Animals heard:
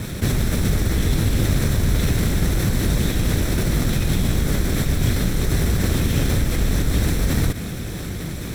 Red-eyed Vireo